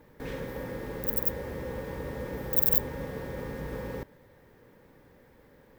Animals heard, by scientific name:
Poecilimon chopardi